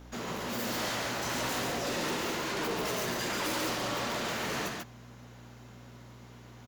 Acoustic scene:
restaurant